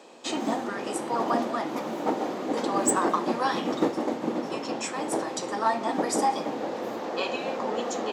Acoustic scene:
subway